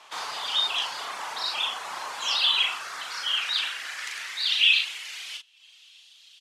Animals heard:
Ovenbird, Red-eyed Vireo